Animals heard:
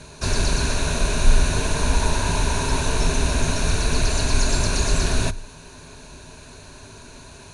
Blackburnian Warbler, Nashville Warbler, Pine Warbler